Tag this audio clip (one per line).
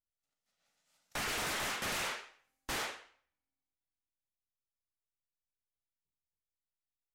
shot
gun
burst
fire
single
loud